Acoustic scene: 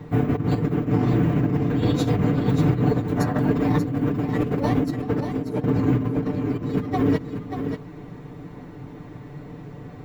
subway